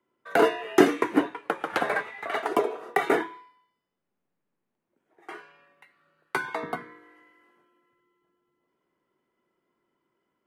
clattering metal objects